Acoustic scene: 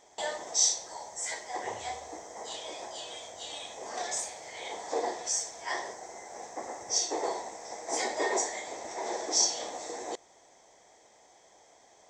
subway